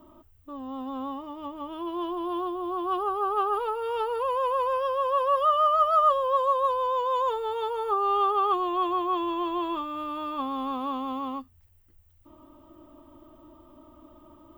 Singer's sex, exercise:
female, scales